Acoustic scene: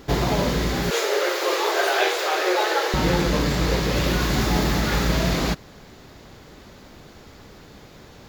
cafe